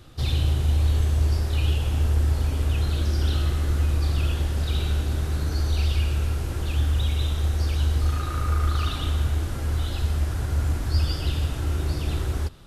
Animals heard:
Ovenbird, Red-eyed Vireo, unidentified bird